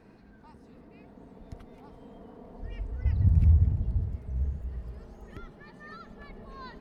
Kids playing football in London Fields